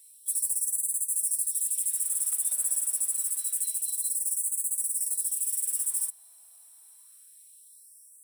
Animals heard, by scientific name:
Diceroprocta vitripennis